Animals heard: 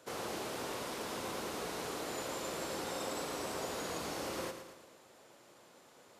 Golden-crowned Kinglet, Winter Wren